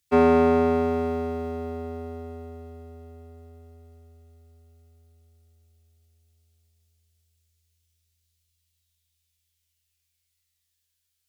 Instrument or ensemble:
fm piano